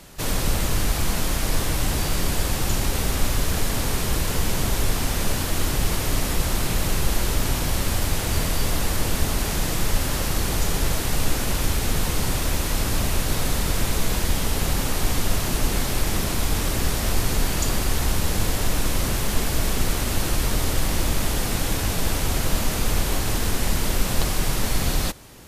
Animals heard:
Black-throated Green Warbler, Ovenbird